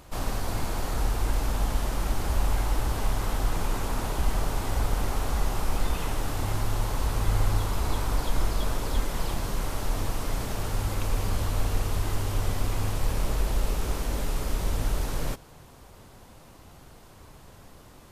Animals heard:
Ovenbird